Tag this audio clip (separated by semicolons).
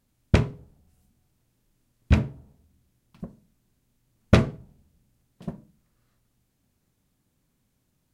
bathroom; bone; elbow; hand; hit; impact; knee; porcelain; sink; tile